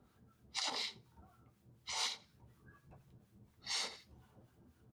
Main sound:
sniff